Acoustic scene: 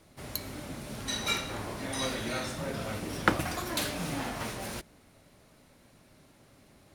restaurant